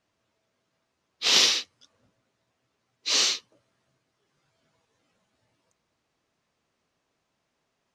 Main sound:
sniff